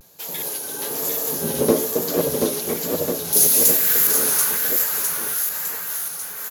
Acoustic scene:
restroom